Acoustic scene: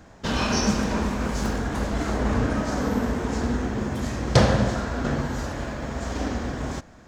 elevator